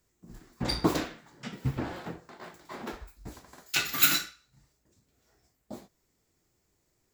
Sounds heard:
door open close, footsteps, keychain